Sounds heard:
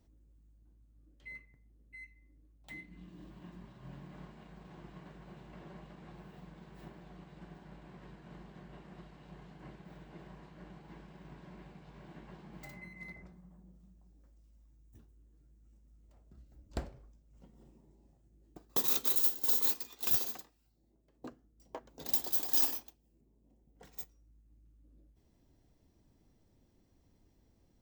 cutlery dishes, microwave, wardrobe drawer open close